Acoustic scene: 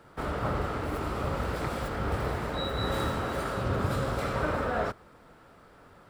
subway station